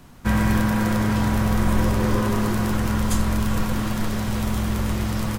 K Custom cymbal crash kevinsticks
K Custom Zildjian crash, a few hits with stick and mallet
crash, hit, percussion